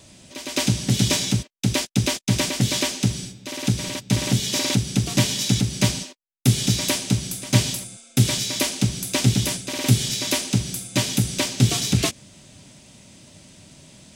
Jungle Drums based off of amen breaks
I created this drum loop based off some individual amen drum sounds I found on this site. The bpm is 140
140, tempo, Jungle, breaks, bpm, drums, amen, mutes